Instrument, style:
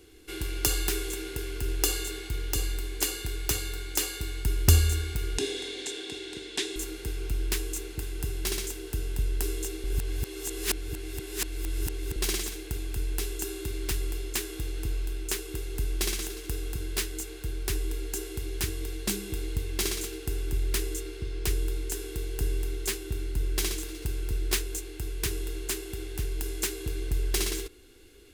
drum kit, latin